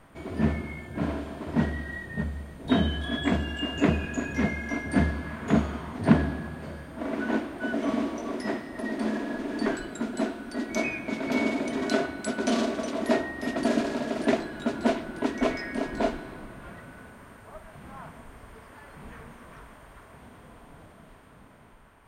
marching band carnival cologne 2
Marching band passing by in front of my apartment during carnival in the city of Cologne, Germany.
cologne, carnival, parade, karneval, marching-band